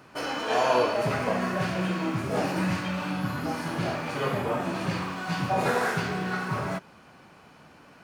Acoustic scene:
crowded indoor